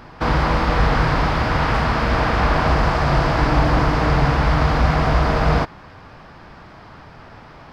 Binaural ambience outdoor alley patio next to highway
8.5 minutes of sitting on a patio next to busy I-35 at night. 'Binaural'-esque rig using micbooster clippy lavs stuck into silicone ears into a Zoom H6.
primo, street, field-recording, micbooster, cars, road, street-noise, alley, interstate, binaural, turnpike, city-noise, overpass, noise, ambience, wind, em272, stereo, urban, patio, highway, traffic, city, clippy, outdoor